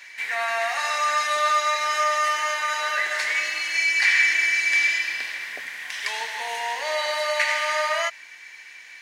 The sounds of Sumo (ritual cries and body contact) recorded at Ryogoku Kokugikan Stadium, Tokyo Japan.
mini-disc
bout, dohy, fat, field-recording, full-contact, gy, Japan, Japanese, Japanese-language, ji, Kokugikan, mawashi, Nippon, rikishi, Ryogoku, sport, sports, sumo, sumo-wrestling, Tokyo, traditional, wrestle, wrestling